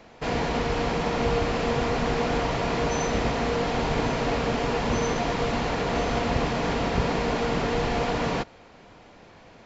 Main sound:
fan